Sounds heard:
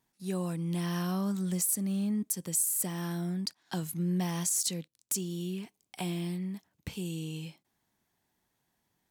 female speech and woman speaking, speech, human voice